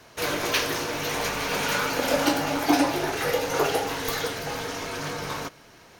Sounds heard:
toilet flushing